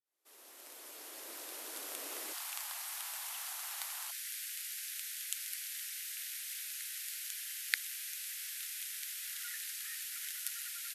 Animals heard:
Erckel's Francolin